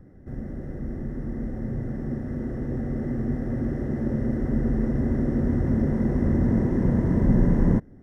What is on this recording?
About one and a half minute of beautiful soundescapism created with Etheric Fields v 1.1 from 2MGT. Enjoy!
Drone, Ambient, Electronic